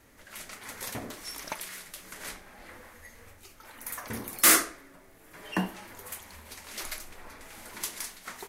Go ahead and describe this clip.
paulien&emily
This is a result of a workshop we did in which we asked students to provide a self-made soundtrack to a picture of an "objet trouvé".
bruitage, field-recording